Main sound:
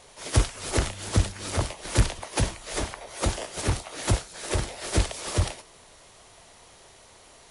footsteps